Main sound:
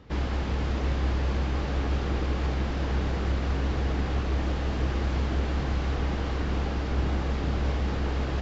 fan